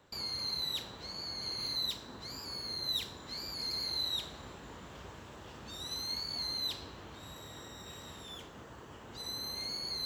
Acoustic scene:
park